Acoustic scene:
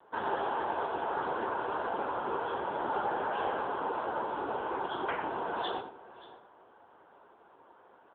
residential area